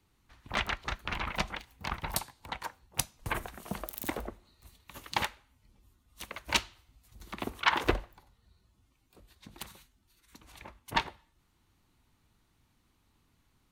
Page Turning
Turning pages in a largish book (dictionary); slow turns, quick turns, flipping through the pages, etc.
Recorded on an iPhone 6s; minimal noise-reduction applied (in Adobe Audition).